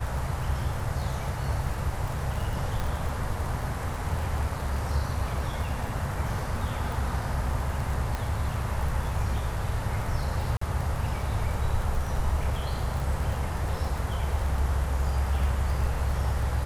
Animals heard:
Gray Catbird